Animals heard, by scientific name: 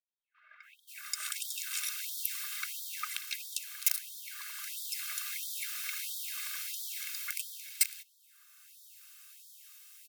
Poecilimon jonicus